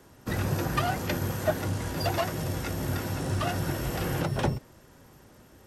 A recording of a printer printing a diagnostic page. The mic was placed in front of the output tray.
office, printer, printing